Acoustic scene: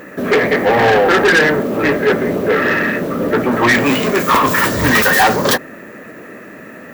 car